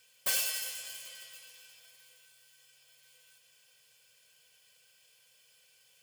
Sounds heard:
hi-hat, cymbal, percussion, musical instrument, music